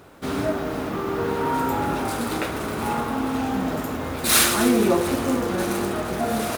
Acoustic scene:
crowded indoor